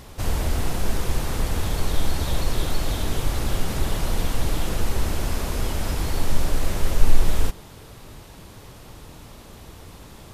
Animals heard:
Black-throated Green Warbler, Ovenbird